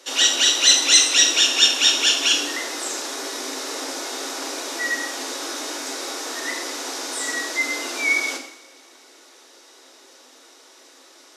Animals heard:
Roadside Hawk, Yellow-backed Oriole